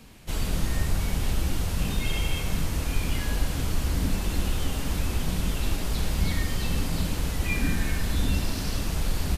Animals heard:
Ovenbird, Scarlet Tanager, Wood Thrush